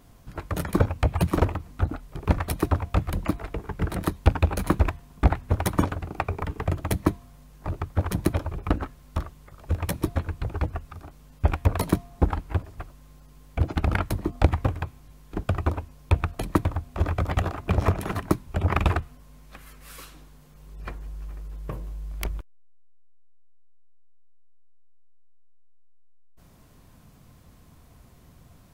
KeyBoard Typing
KeyBoard, computer, typing